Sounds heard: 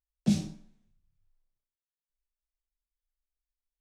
snare drum, drum, percussion, musical instrument, music